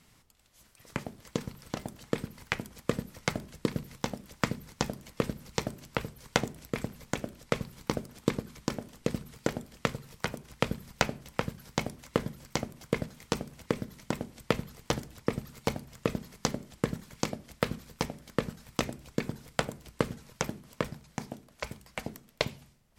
ceramic 17c boots run
Running on ceramic tiles: boots. Recorded with a ZOOM H2 in a bathroom of a house, normalized with Audacity.
footsteps, footstep, steps